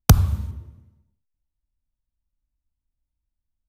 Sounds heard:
thump and thud